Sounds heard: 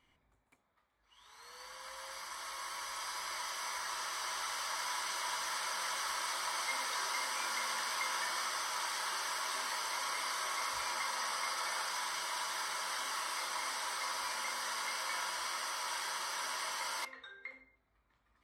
bell ringing, phone ringing, vacuum cleaner